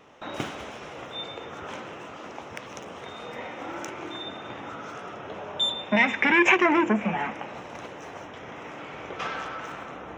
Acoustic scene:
subway station